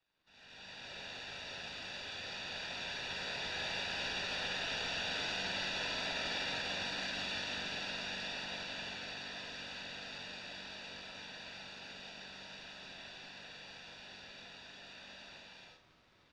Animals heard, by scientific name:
Parnassiana tymphrestos